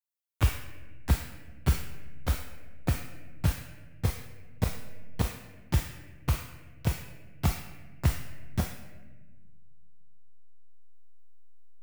Beating Chest Whilst Wearing Suit
Recording of me beating my chest whilst wearing a suit.
Mid frequency fabric rustle, low-mid frequency and bass thuds.
Recorded with an Aston Origin condenser microphone.
Corrective Eq performed.
chest, thud, wearing-suit, hitting, beat, rustle, rustling, thudding, hit, fabric, suit, beating